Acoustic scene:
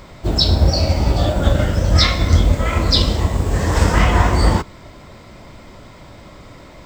residential area